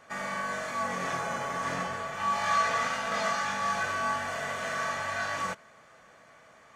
annoying-neighbors-on-saturday-afternoon
annoying neighbors on saturday afternoon
circular, germany, homeworker, neighbors